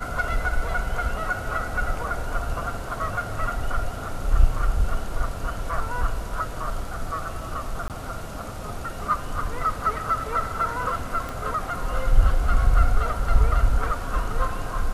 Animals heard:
Canada Goose